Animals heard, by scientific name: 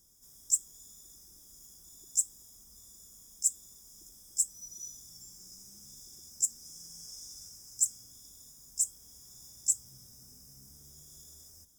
Eupholidoptera schmidti